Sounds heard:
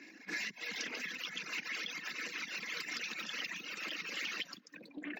running water